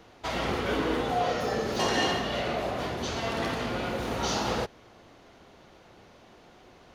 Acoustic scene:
restaurant